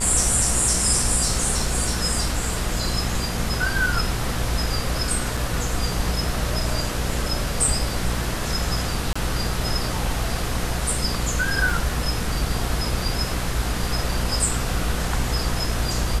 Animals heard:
Long-tailed Manakin, White-eared Ground-Sparrow